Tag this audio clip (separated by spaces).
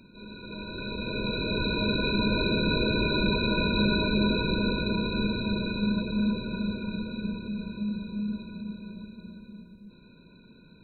ambient breath dark